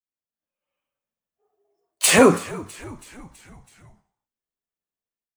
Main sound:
sneeze